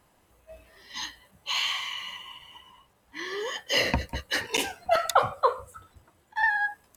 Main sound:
sigh